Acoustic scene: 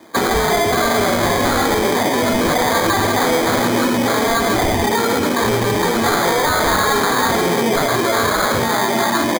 cafe